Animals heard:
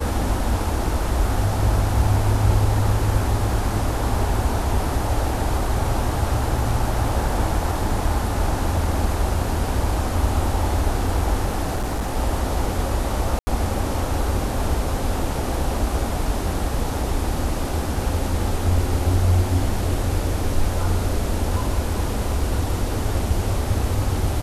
Canada Goose